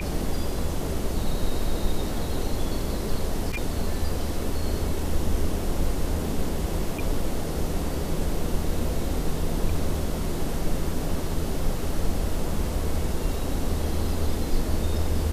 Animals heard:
Hermit Thrush, Ovenbird, Winter Wren